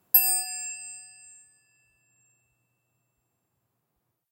Soft wrench hit F#3
Recorded with DPA 4021.
A chrome wrench/spanner tuned to a F#3.
ring, percussive, Wrench, high, spanner, harmonics, chrome, hit, tonal, dissonant, metal